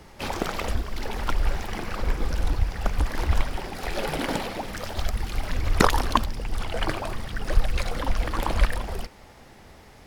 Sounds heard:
waves and surf, ocean, water